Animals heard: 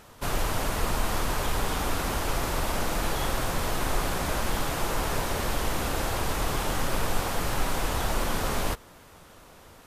Red-eyed Vireo